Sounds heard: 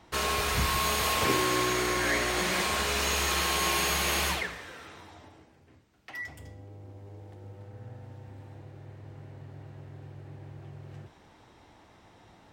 microwave, vacuum cleaner